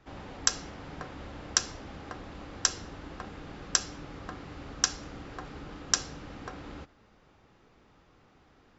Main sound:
valve